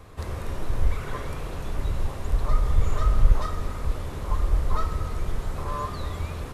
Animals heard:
Canada Goose, Northern Cardinal, Red-bellied Woodpecker, Red-winged Blackbird